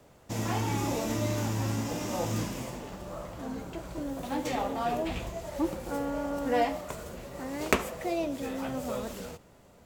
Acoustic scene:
cafe